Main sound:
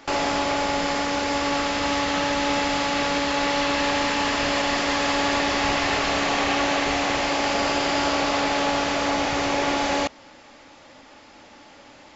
fan